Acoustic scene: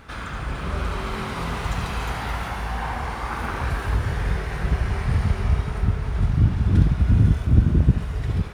street